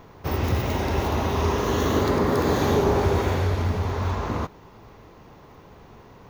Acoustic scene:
street